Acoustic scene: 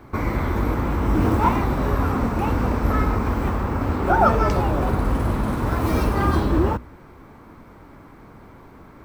park